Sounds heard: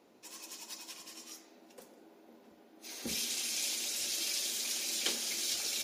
running water